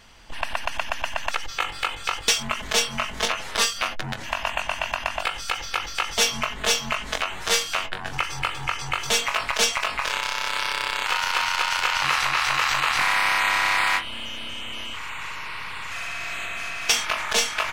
One in a small series of weird glitch beats. Created with sounds I made sequenced and manipulated with Gleetchlab. Each one gets more and more glitchy.
bass, beat, click, drum, electronic, glitch, snare, sound-design, weird